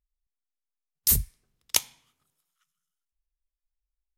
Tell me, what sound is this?
Opening a can of soda or beer.
soda, can, beer, drink, opening, open